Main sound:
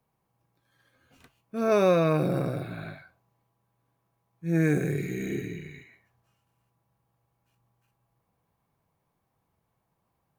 sigh